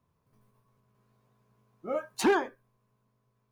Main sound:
sneeze